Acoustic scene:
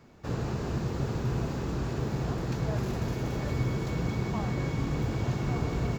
subway